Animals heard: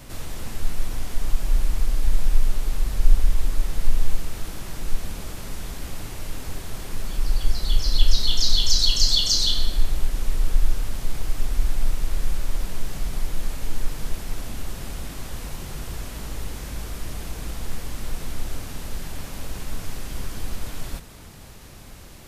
Ovenbird